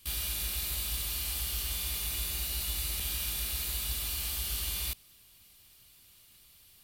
Created using spectral freezing max patch. Some may have pops and clicks or audible looping but shouldn't be hard to fix.
Sound-Effect, Soundscape, Background, Perpetual, Still, Everlasting, Freeze, Atmospheric